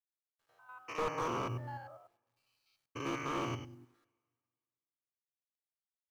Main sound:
throat clearing